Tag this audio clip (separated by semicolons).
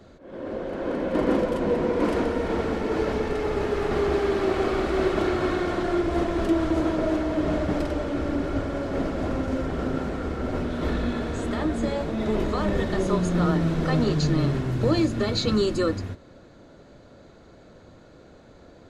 Locomotive; Metro; Moscow; Subway; train; Transport; Transportation; Travel; underground